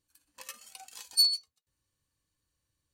Small glass plates being scraped against each other. Very high pitched squeak from scraping. Close miked with Rode NT-5s in X-Y configuration. Trimmed, DC removed, and normalized to -6 dB.